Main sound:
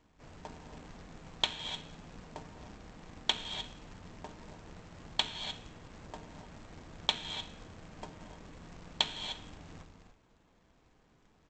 valve